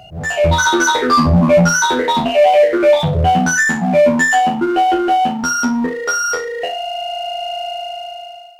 Retro Melodic Tune 25 Sound
Robotic retro tune.
Thank you for the effort.